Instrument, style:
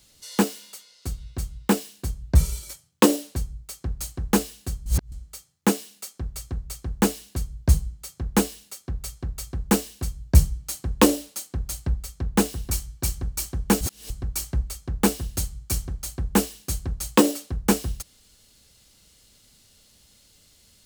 drum kit, rock